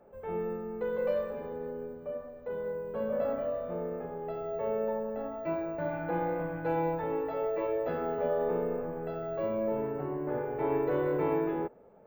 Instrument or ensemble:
solo piano